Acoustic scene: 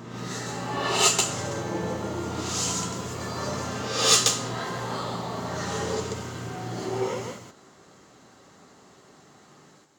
cafe